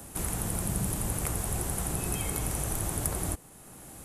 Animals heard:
Wood Thrush